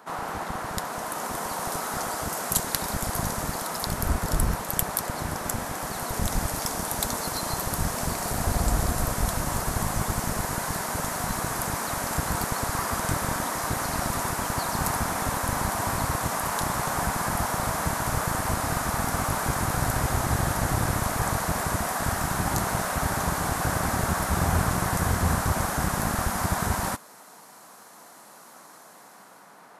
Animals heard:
American Goldfinch